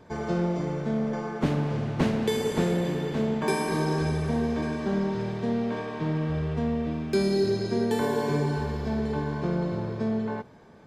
ambience bells.(Globallevel)
Synth:Ableton,Silenth1
abstract, beat, digital, effect, electronic, loop, noise, original, pop, pop-synth, soundeffect, tecno, track